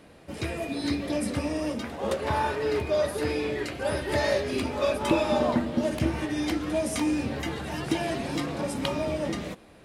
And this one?
protesta monsanto 04 - chile-bio
Varios cánticos en contra del gigante de las semillas transgénicas. Conversaciones, intrumentos de percusión,
aplausos, silbatos.
habla animadora y animador
aqui monsanto es chile-bio
fuera monsanto, fuera transnacionales
semilla si, monsanto no
no queremos que la muerte llegue a nuestra mesa
baquedano, batucada, cantos, chile, crowd, monsanto, park, parque, percusiones, plaza, protest, protesta, santiago, sing